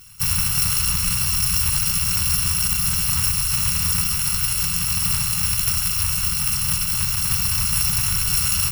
A combination of wind and water sounds to simulate a storm at sea
ocean, sea